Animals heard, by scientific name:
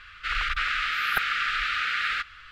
Poecilimon affinis